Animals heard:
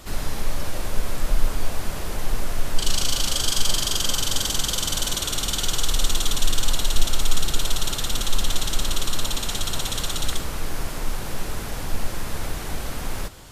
Red Squirrel, Yellow-rumped Warbler